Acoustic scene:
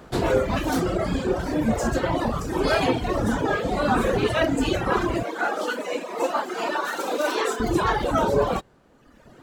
crowded indoor